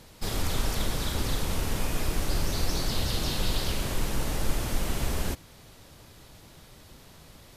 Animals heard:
Northern Waterthrush, Ovenbird